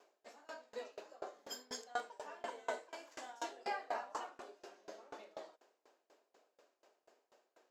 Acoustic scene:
crowded indoor